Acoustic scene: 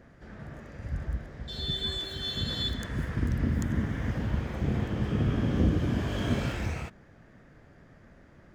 street